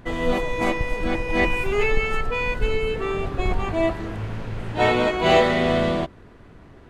An Italian street performer playing the accordion. Various street noise in the background.